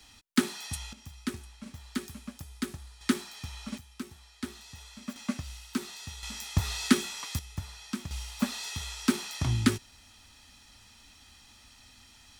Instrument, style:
drum kit, rock